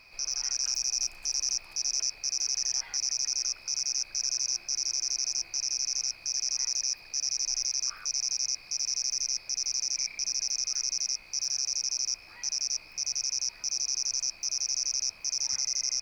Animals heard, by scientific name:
Svercus palmetorum